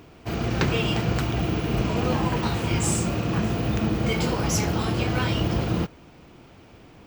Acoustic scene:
subway